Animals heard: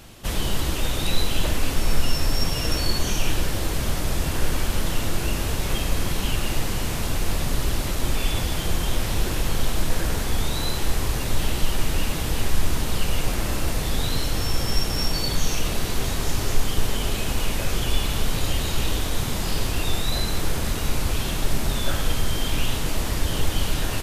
American Robin, Black-capped Chickadee, Black-throated Green Warbler, Eastern Wood pewee, Red-eyed Vireo, Rose-breasted Grosbeak